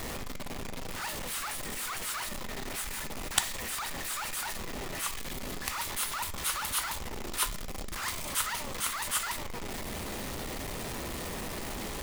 eloprogo-handtorchrhythm
one of the squeeze-powered batteeryless torches they used at eloprogo.
buzz, click, torch